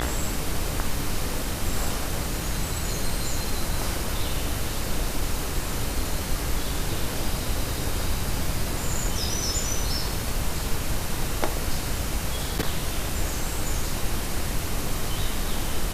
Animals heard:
Blackburnian Warbler, Blue-headed Vireo, Brown Creeper, Yellow-rumped Warbler